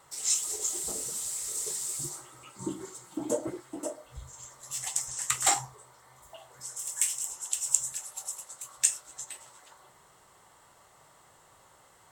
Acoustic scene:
restroom